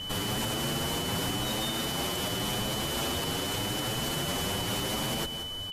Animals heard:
Black-capped Chickadee, Blue Jay